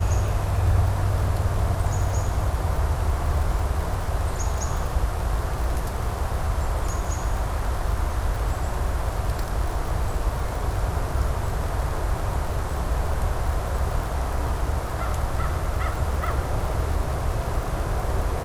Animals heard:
American Crow, Black-capped Chickadee